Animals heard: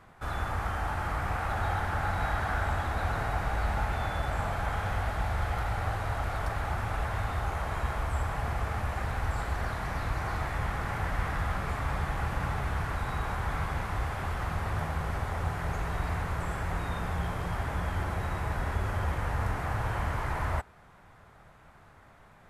American Goldfinch, Black-capped Chickadee, Song Sparrow